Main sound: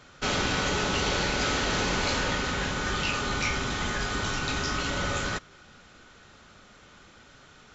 pump